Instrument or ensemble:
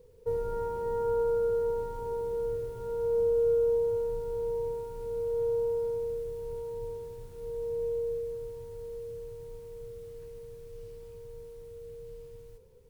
grand piano